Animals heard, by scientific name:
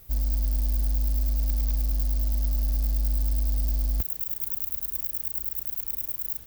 Conocephalus fuscus